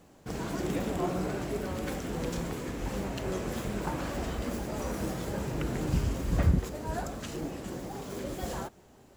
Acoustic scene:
crowded indoor